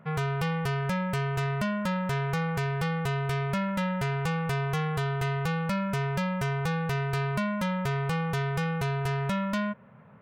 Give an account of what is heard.
FL Short Melody Loop 01
Short simple clean melody loop.
Thank you for the effort.
awesome, cool, effect, fl, fruity, fruityloops, great, library, music, short, simple, soundeffect